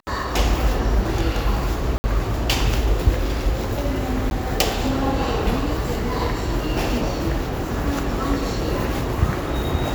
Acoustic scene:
subway station